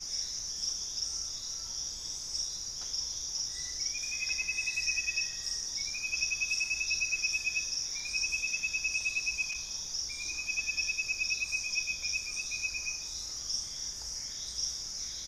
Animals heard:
Black-faced Antthrush, Collared Trogon, Gray Antbird, Purple-throated Fruitcrow